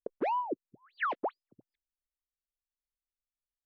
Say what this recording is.
Laser Groove
A laser processed sound.
Beam, Laser, Processed, Psytrance, Trance